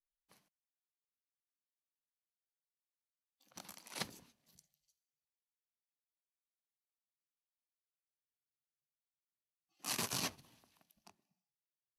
Velcro Rips
Ripping open a velcro bag
152, GARCIA, MUS, Pull, Pulled, Rip, Rips, SAC, Velcro